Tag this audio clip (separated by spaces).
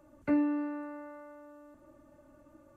D Piano